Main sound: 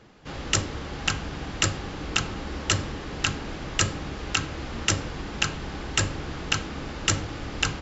valve